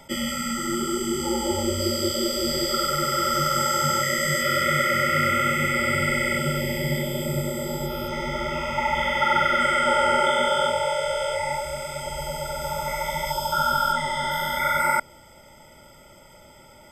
Alien insect space noises made with either coagula or the other freeware image synth I have.